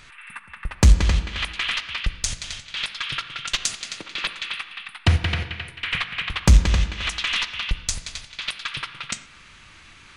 Glitch Drum loop 7a - 8 bars 85 bpm
Loop without tail so you can loop it and cut as much as you want.